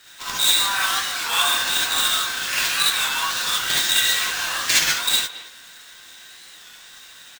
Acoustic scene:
crowded indoor